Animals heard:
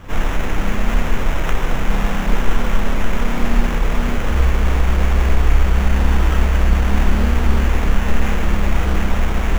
Chinese Hwamei, Hawaii Amakihi, Warbling White-eye